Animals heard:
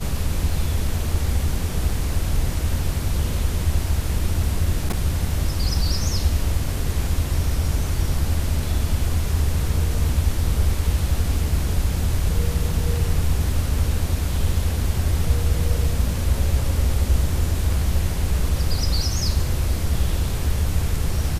Brown Creeper, Magnolia Warbler